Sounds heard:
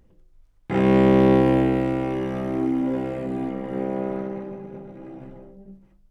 bowed string instrument, musical instrument, music